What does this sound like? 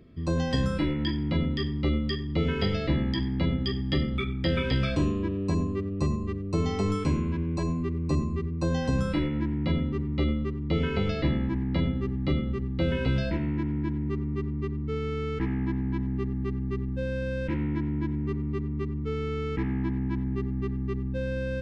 Funny background music #7
You can use this loop for any of your needs. Enjoy. Created in JummBox/BeepBox.
calm, music, soundtrack